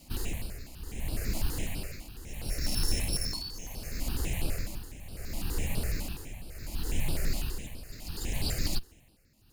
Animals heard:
Black-throated Green Warbler, Ovenbird, Red-eyed Vireo